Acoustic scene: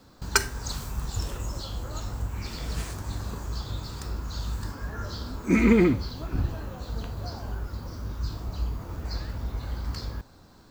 park